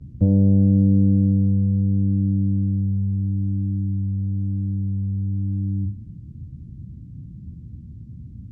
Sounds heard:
bass guitar, guitar, plucked string instrument, musical instrument, music